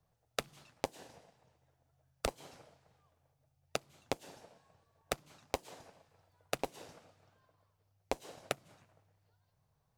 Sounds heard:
fireworks, explosion